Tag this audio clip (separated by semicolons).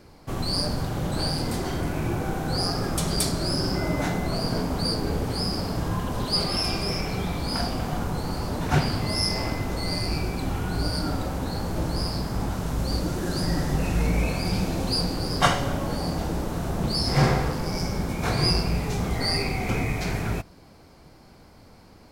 swallows; crows; soundscape; evening; domestic; people; children; noise; urban; home; peaceful